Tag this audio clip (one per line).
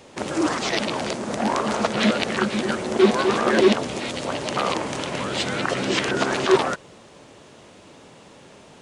ambient
avantgarde
clicks
cuts
lo-fi
noise
processed